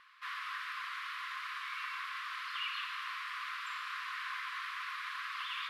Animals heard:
Red-eyed Vireo, unidentified bird